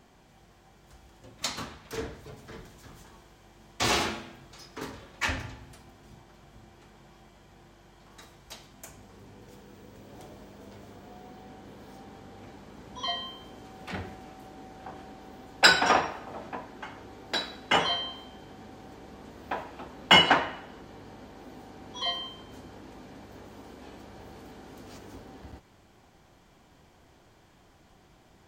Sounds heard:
cutlery dishes, microwave, phone ringing, wardrobe drawer open close